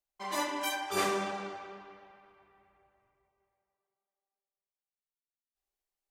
Short Brass Fanfare 2
Short Brass Fanfare.
fanfare, short, brass